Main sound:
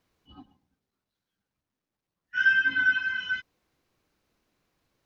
cough